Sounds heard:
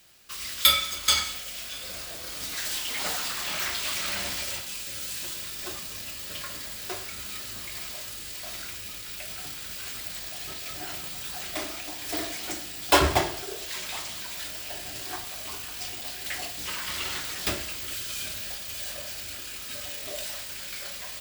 cutlery dishes, running water